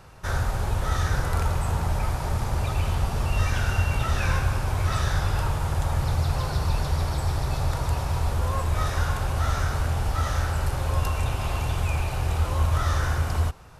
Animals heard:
American Crow, Baltimore Oriole, Swamp Sparrow, unidentified bird